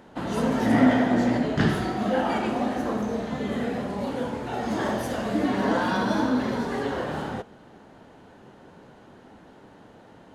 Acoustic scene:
crowded indoor